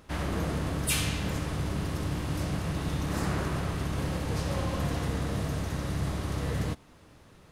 Two minutes of industrial sounds recorded in factory.
Two hours more of this recording available on request.